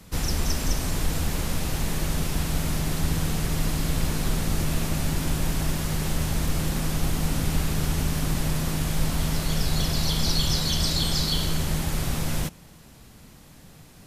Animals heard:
Blackburnian Warbler, Ovenbird